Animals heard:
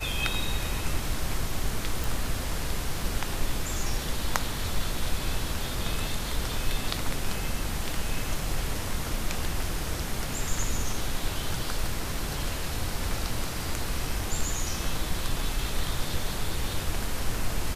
Black-capped Chickadee, Red-breasted Nuthatch, Wood Thrush